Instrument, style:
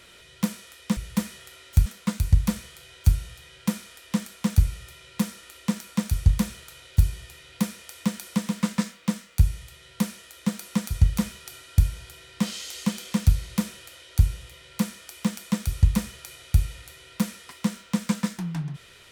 drum kit, rock